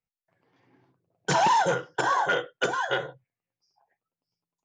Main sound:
cough